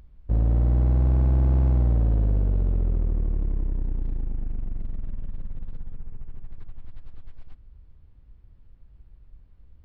DIY microphone experiment. Sound source is propeller of a household fan.